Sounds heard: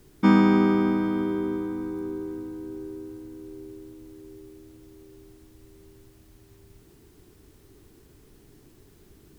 acoustic guitar, strum, guitar, plucked string instrument, musical instrument, music